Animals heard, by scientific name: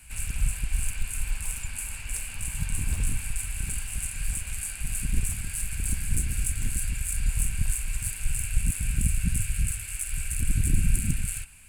Yoyetta robertsonae